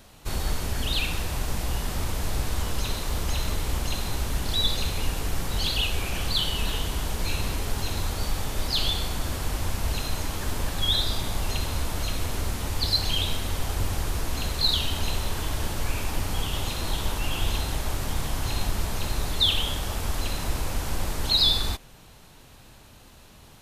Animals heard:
American Robin, Blue-headed Vireo, Eastern Wood pewee, Red-eyed Vireo, Scarlet Tanager